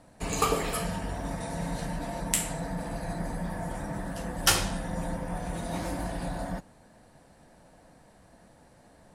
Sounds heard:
light switch